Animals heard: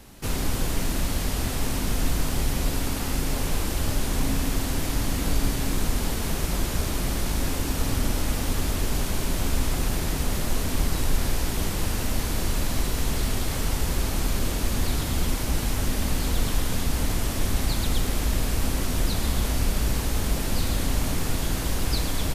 American Goldfinch